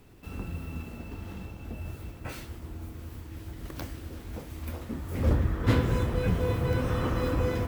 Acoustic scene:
subway